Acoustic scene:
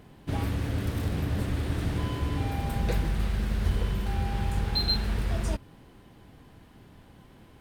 bus